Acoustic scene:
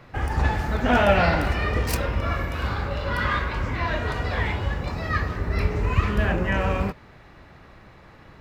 residential area